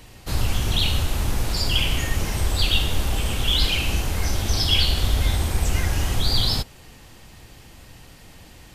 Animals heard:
Black-capped Chickadee, Red-eyed Vireo, White-breasted Nuthatch